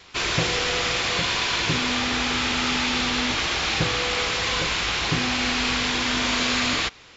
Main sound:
slide rail